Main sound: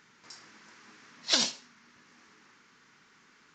sniff